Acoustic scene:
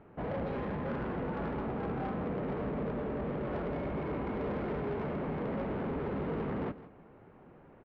subway station